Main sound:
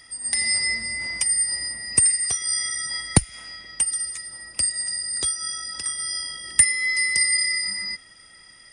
bicycle